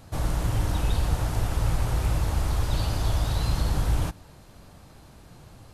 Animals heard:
Red-eyed Vireo